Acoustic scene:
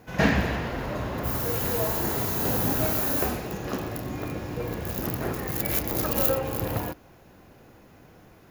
subway station